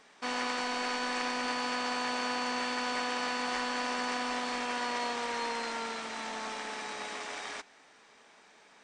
digitally slowed recording of a rotary tool being turned on and revved up and down through its several speeds